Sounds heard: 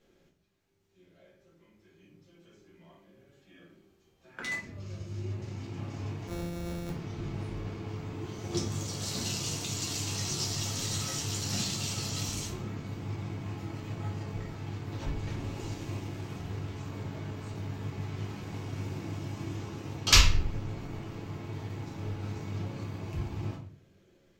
door open close, microwave, running water